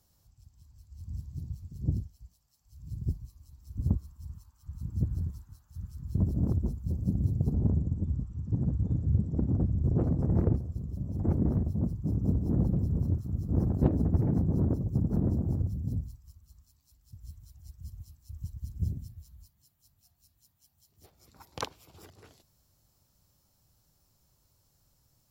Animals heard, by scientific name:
Gomphocerus sibiricus